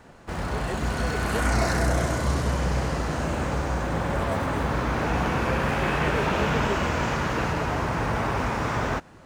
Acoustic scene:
street